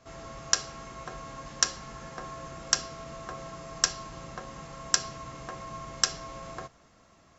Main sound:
valve